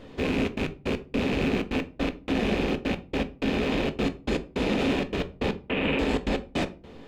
Trains pass by at night. At this late hour they do not stop here anymore but go on to their final destination. A car goes by. Recorded with a Pearl MSH 10 MS stereo mic via Sound Devices 302 field mixer to Sound Devices 702. Coded to L-R stereo at the mixer stage. 2dB EQ on highs and compression. Oh, Pearl Microphone Laboratory of Sweden have nothing to do with Pearl, the percussion instruments maker.